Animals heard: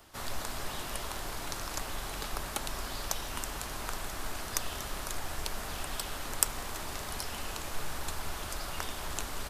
Red-eyed Vireo